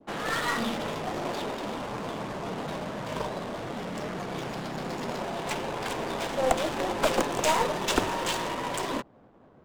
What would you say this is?
E.E.S.N°4 “Bicentenario de la Patria”
Alumnos de 5° año orientación Economía
Proyecto: “¡De qué pueblo sos!”
Materia: Geografía
Docente: Andrea Mundiñano
Autor: Micaela
Título: “Molinos”
Lugar: Av. Belgrano y Pringles
Fecha/hora: 5/11/2015 16.55hs
+ Info: Escuela de Educación Secundaria Nº4 • Cabildo
+ Info: Sonoteca Bahía Blanca
Patrimonio-Inmaterial, Cabildo, Paisaje-Sonoro, Fieldrecording, Mapa-Sonoro, Soundscape, Bahia-Blanca